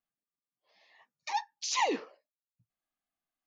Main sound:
sneeze